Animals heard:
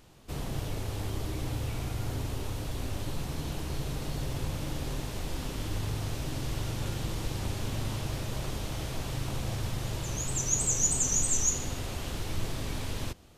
Black-and-white Warbler, Ovenbird